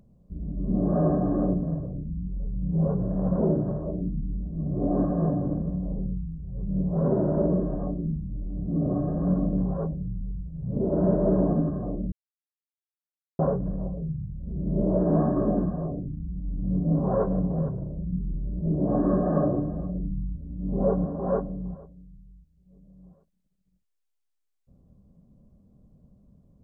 alien landscape 2
a lo fi aural interpretation of an alien landscape.....circa 1950.
50s, lo-fi, sci-fi, alien-effects, alien-fx, other-world, alien-landscape, alien, spaceship, b-movie